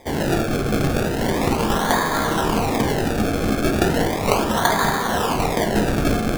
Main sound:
pump